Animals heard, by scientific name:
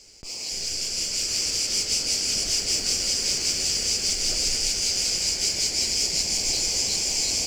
Cicada orni